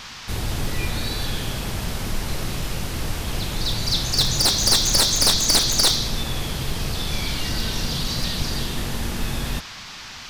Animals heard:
Blue Jay, Hermit Thrush, Ovenbird, Red-eyed Vireo, Wood Thrush